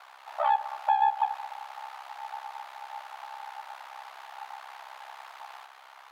Swan at lake late at night
A whooper swan (Cygnus Cygnus) recorded autumn 2008 at Ojajärvi lake (Alajärvi, Finland) near midnight. It was dark, I did not actually see the swan, but it was right in front of me approximately 20-30 meters away. In the recording it is flying some 30-40 meters aside and then landing again on the water (you can hear a small "swoosh" in the end, just before the final notes).
There was no wind, so there is a nice echo. No extra echo added, there is only some eq, compression and noise reduction to make it as clear as possible and give you a glue of what a swan on a calm lake sounds like. (One can never quite catch it, you know.)
birds, birdsong, field-recording, lake, swan